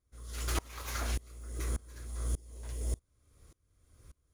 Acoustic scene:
kitchen